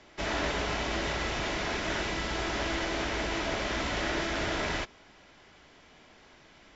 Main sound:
fan